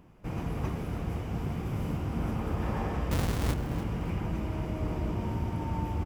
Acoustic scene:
subway